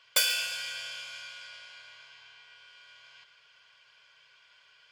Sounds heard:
hi-hat, cymbal, percussion, musical instrument, music